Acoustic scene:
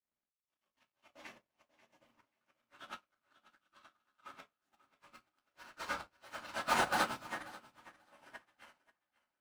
restroom